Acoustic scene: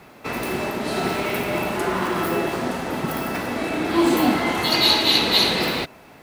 subway station